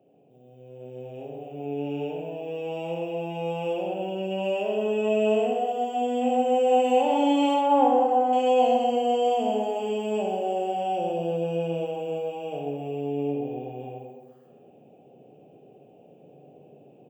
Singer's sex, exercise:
male, scales